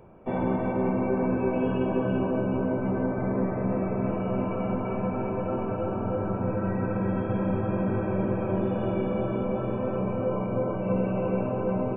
001 - ONE OF THOSE NIGHTS
abstract ambient soundscape
a digital sound created with audition mixing samples created with several free vst synths
created during the summer of 2016
2016, abstract, ambient, audition, free, sound, soundscape, synth, vst